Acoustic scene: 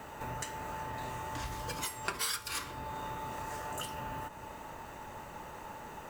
kitchen